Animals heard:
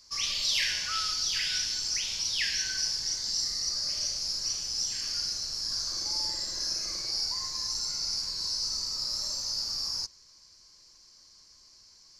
Hauxwell's Thrush, Screaming Piha, Wing-barred Piprites